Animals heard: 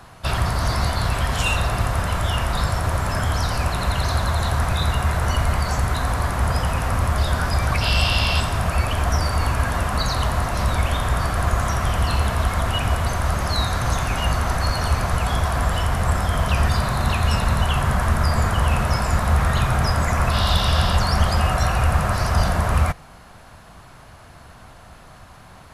Common Grackle, Gray Catbird, Red-winged Blackbird